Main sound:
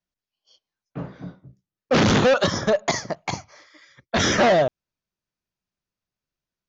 cough